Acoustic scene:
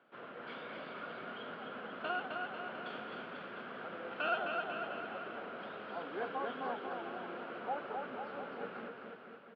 park